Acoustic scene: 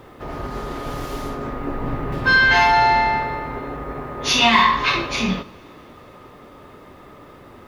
elevator